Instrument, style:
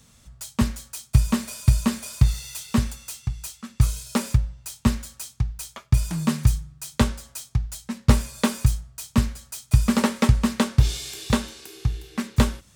drum kit, rock